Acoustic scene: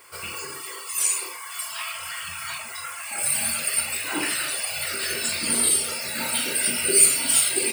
restroom